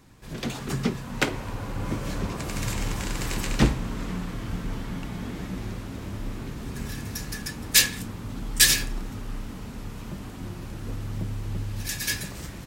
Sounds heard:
wardrobe drawer open close, window open close